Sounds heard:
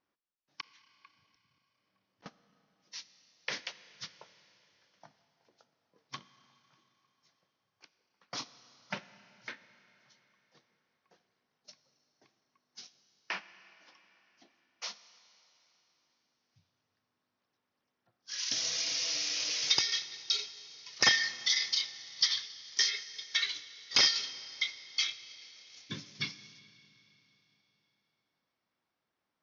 cutlery dishes, footsteps, running water